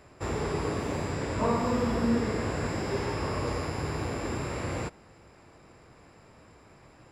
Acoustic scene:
subway station